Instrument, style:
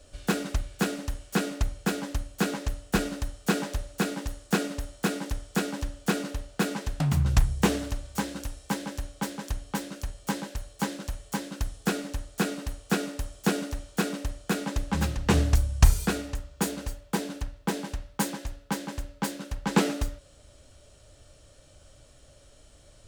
drum kit, country